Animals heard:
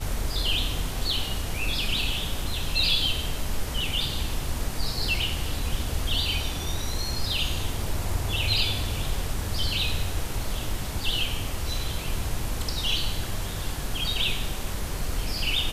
Black-throated Green Warbler, Eastern Wood pewee, Red-eyed Vireo, Scarlet Tanager